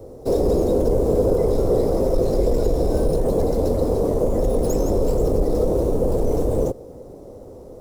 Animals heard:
Common Grackle, Red-winged Blackbird